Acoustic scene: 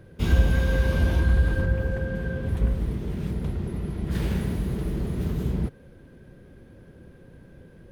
subway